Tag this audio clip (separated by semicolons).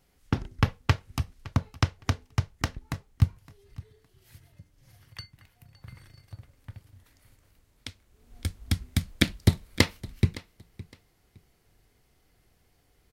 sonicsnaps; rennes; france; lapoterie